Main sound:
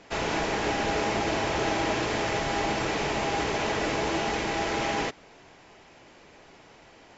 fan